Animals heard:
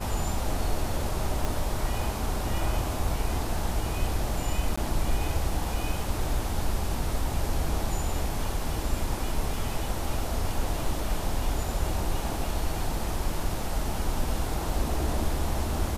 Black-throated Green Warbler, Brown Creeper, Red-breasted Nuthatch